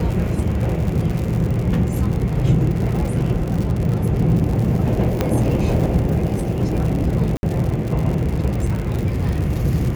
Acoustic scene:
subway